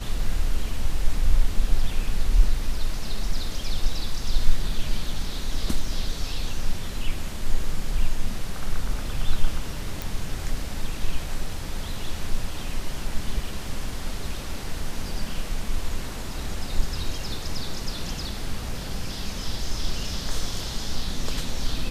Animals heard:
Black-and-white Warbler, Ovenbird, Red-eyed Vireo